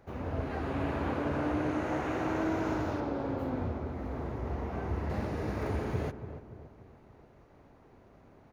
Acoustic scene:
street